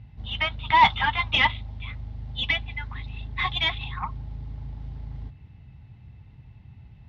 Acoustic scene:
car